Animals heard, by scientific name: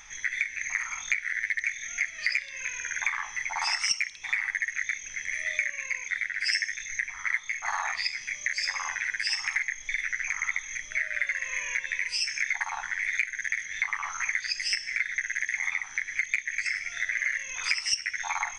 Dendropsophus minutus, Phyllomedusa sauvagii, Physalaemus albonotatus, Pithecopus azureus